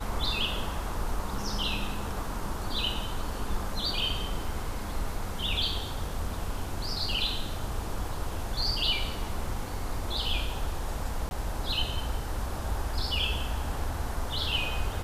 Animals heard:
Red-eyed Vireo